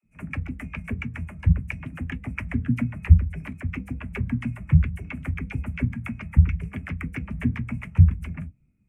Tribal Drum Pattern 2
A "tribal" style drum track that could be used for games/film/remixes/etc.
GEAR: Tama kit and various percussion instruments.
TEMPO: 110 BPM (tracked to a click, but not pushed to the grid)
TIME SIGNATURE: 3/4